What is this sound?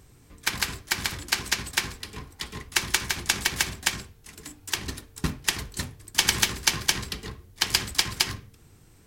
Kirjoituskone, vanha, mekaaninen / An old manual typewriter, typing, typewriter carriage return by hand
Vanha kirjoituskone, kirjoitusta lähellä. Rivin vaihto käsin kahvasta vetämällä.
Paikka/Place: Suomi / Finland / Helsinki
Aika/Date: 26.06.1972
Field-Recording, Typewriter, Konekirjoitus, Type, Mekaaninen, Yleisradio, Finnish-Broadcasting-Company, Suomi, Kirjoituskone, Soundfx, Manuaalinen, Mechanical, Finland, Tehosteet, Manual, Yle, Handle, Typewriting, Typing, Kahva